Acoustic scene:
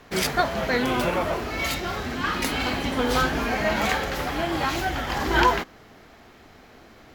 crowded indoor